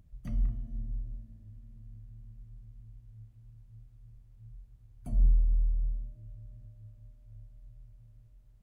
Deep Hit
Recorded with Zoom H1 and contact microphone. Hitting the wooden body of a small raft with my palm
boat, hit, percussion